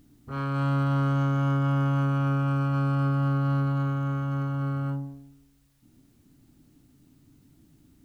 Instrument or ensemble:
contrabass